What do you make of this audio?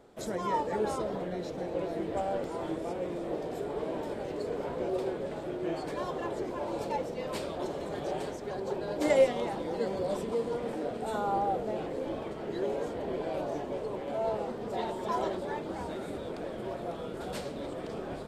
Floor trading1
Ambient sounds on the trading floor before the opening bell, walking on the trading floor, groups of people talking in the background, friendly chatter,
calls, crash, cry, derivatives, exchange, floor, floor-trader, floor-trading, futures, hedge, money, open, open-outcry, options, out, pit, Pit-trading, puts, stock-market, stocks, trader